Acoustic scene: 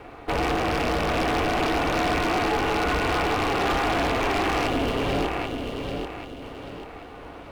subway station